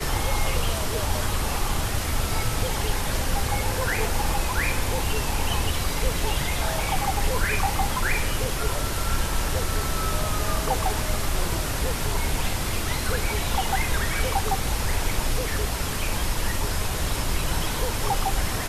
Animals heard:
Slate-colored Boubou